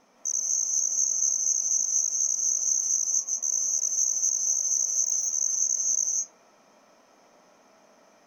Grillons-Amb nuit2
Some crickets during the night in Tanzania recorded on DAT (Tascam DAP-1) with a Sennheiser ME66 by G de Courtivron.